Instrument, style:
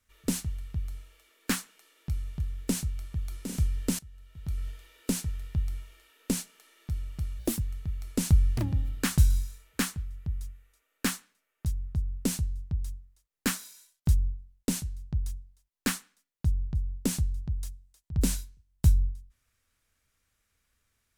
drum kit, funk